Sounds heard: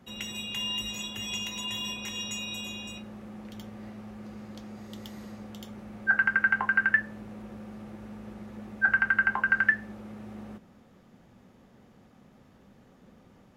bell ringing, phone ringing